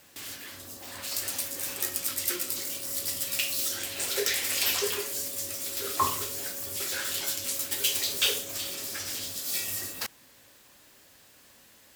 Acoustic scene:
restroom